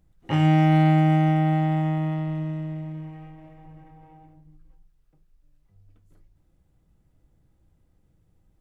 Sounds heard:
bowed string instrument, musical instrument, music